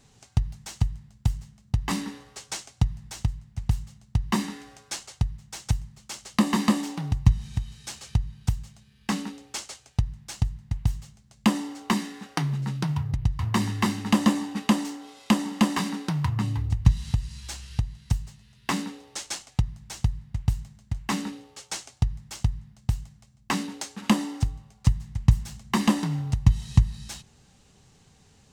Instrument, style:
drum kit, hiphop